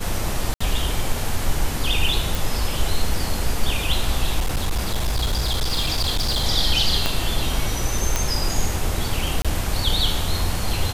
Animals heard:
Black-throated Green Warbler, Hermit Thrush, Ovenbird, Red-eyed Vireo